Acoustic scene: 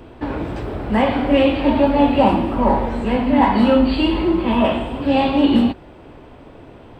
subway station